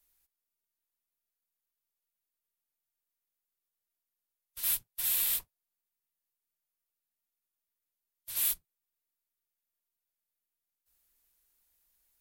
Stereo Recording of an Aerosol Can
Air, Paint, Paint-Can